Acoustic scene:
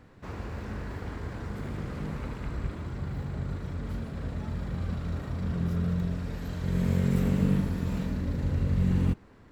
street